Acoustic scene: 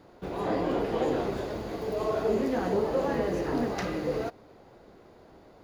crowded indoor